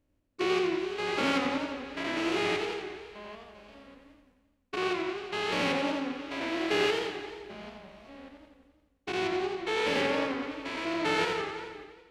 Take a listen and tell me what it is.
Cello E maj 55
loops, lo-fi